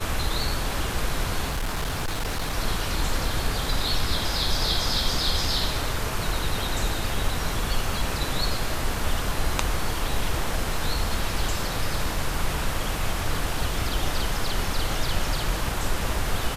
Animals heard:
Ovenbird, Winter Wren, Yellow-bellied Flycatcher